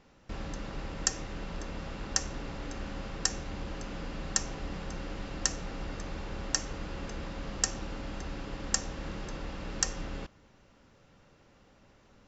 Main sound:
valve